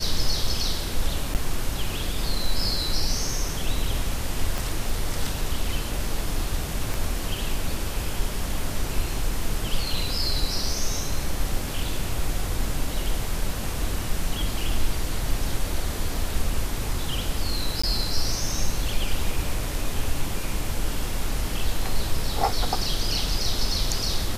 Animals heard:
Black-throated Blue Warbler, Ovenbird